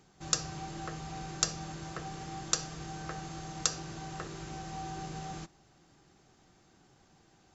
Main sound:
valve